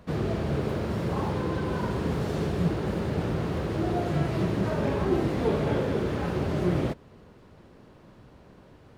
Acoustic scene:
subway station